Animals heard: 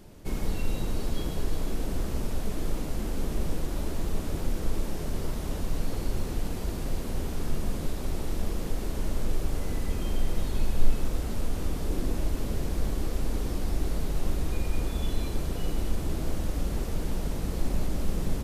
Black-throated Green Warbler, Hermit Thrush